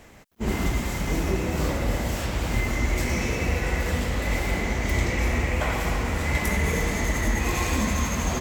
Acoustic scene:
subway station